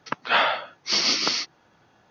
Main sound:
sniff